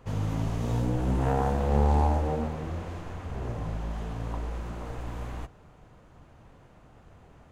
Diesel truck and small car
A diesel engine in the street pulling up, and taking off followed by a small car with a loud muffler. Recorded on a Tascam DR-07 in Chicago.
Car, Diesel-engine, Muffler, Public, Road, Street, Traffic, truck